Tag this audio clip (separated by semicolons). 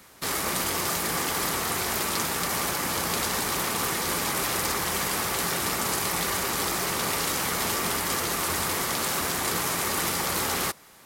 drip; field-recording; heavy; music; nature; rain; raining; sleep